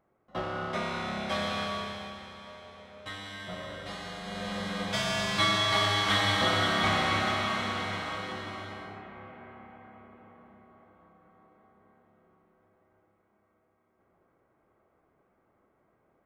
Prepared Piano 3
Created in u-he's software synthesizer Zebra, recorded live to disk in Logic, processed in BIAS Peak.
prepared-piano, synthesized, metallic, abstract, processed